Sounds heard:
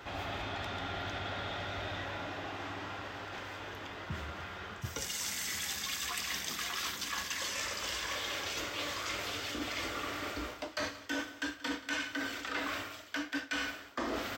cutlery dishes, microwave, running water